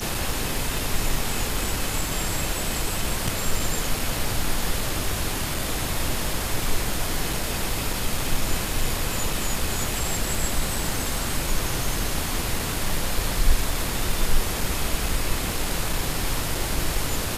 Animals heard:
Golden-crowned Kinglet, Red-breasted Nuthatch